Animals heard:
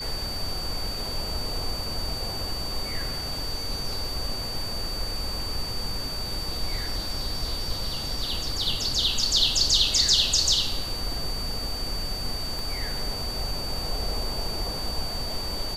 Chestnut-sided Warbler, Ovenbird, Veery